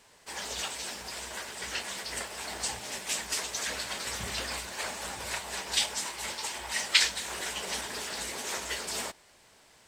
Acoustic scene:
restroom